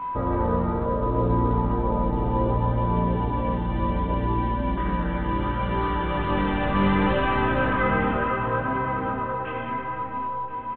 Layered pads for your sampler.Ambient, lounge, downbeat, electronica, chillout.Tempo aprox :90 bpm